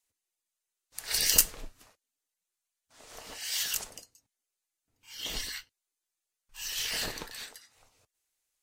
Opening and closing cheap motel curtains.
window, motel, hotel, drapes, cheap, curtains, room